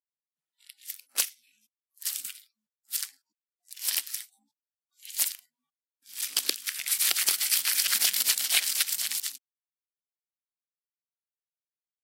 Garlic cloves
Some cloves of garlic being tapped, rubbed together, shaken.
Microphone: Zoom H2
crumple, crunchy, food, garlic, kitchen, tap